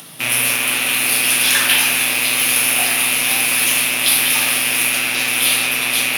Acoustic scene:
restroom